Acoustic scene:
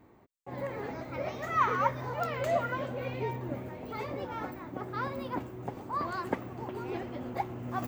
residential area